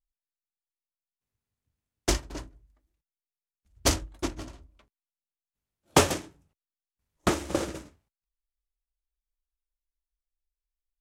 banging window wooden frame
Banging a small window frame
bang, wooden